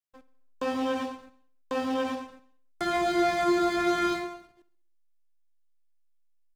race countdown2
No need to mention me.
Simple race semaphore countdown.
This sound was made with Audacity Software, using a base sound and aplying some filters to it.
car, carreras, cars, coches, contador, countdown, counter, green, light, luces, luz, preparado, race, ready, red, roja, rojo, semaforo, semaphore, threetwoone, tresdosuno, verde